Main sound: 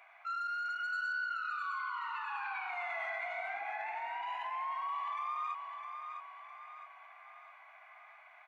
siren